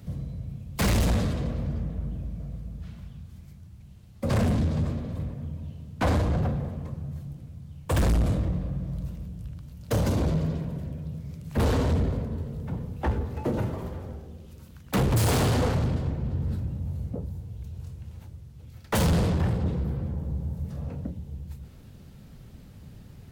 throwing stuff in dumpster sounds like gunshots
I tossed some stuff in an empty dumpster-- it echoed and sounded like gunshots